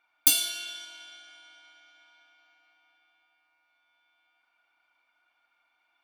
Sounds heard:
hi-hat, cymbal, percussion, musical instrument, music